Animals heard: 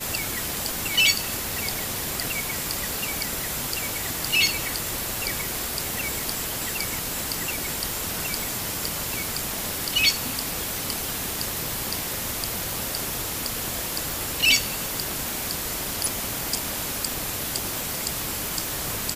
Fork-tailed Drongo